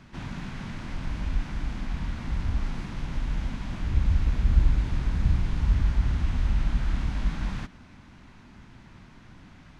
Sounds of ocean waves, about 50 feet away from the water. Some wind noise.